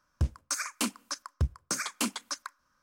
Small loop made with some 'mouth' sounds :D